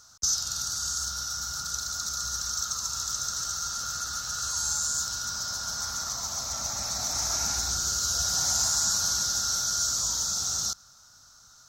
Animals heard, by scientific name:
Magicicada septendecim